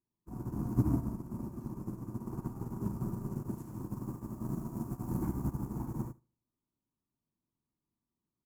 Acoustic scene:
subway